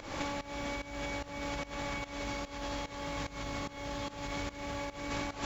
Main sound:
fan